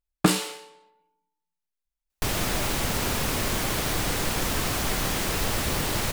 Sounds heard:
snare drum, drum, percussion, musical instrument, music